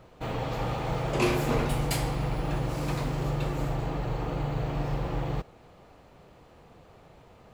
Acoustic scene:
elevator